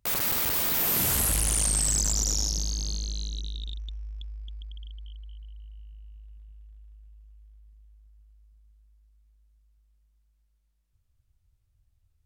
nord glitch 013
A noisy that breaks up into a big bass sound. Created with FM feedback using a Nord Modular synth.
glitch, fm, bass, fade, noise, loud, digital, nord